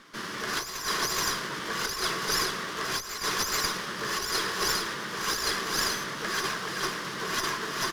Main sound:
slide rail